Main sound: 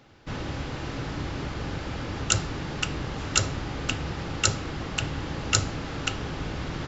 valve